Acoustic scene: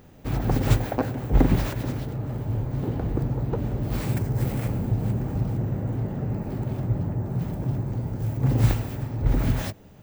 car